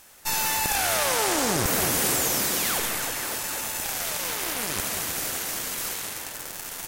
Ascending and descending sine wave notes, echoed until the point of distortion.
distortion, echo, noise